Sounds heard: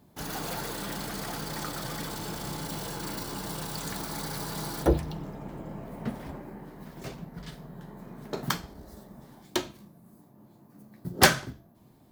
door open close, footsteps, running water